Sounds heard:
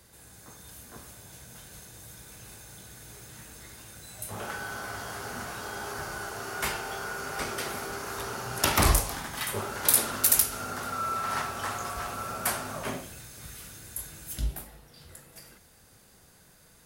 coffee machine, running water, window open close